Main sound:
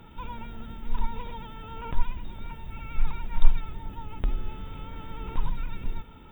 mosquito